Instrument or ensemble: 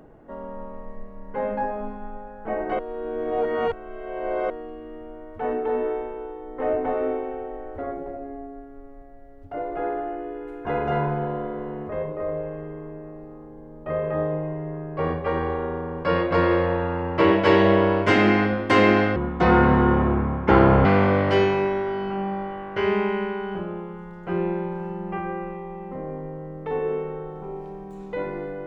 solo piano